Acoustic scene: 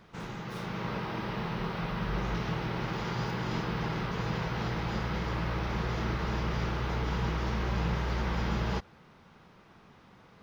elevator